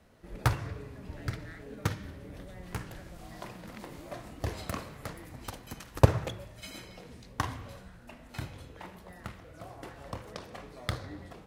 Calcata 220917 02 mod
It was a sunny day in Calcata, Italy, tiny amazing village caved in rocks where artists use to live and play football with their kids too. a boy and his dad hit the ball close to me, some not distant voices and restaurant noises.
football, playground, ball, summer, life, day, play, town, soccer, kids, Italy